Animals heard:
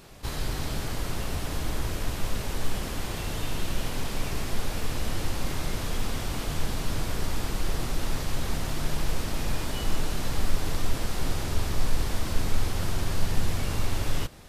Hermit Thrush, Ovenbird